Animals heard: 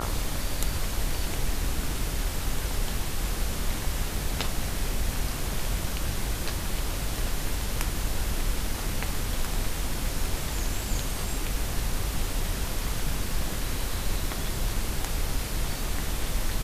Black-and-white Warbler, Black-throated Green Warbler, Winter Wren